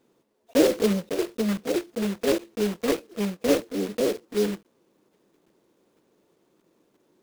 Cat Pant
Sound of a panting cat.
cat, panting, tired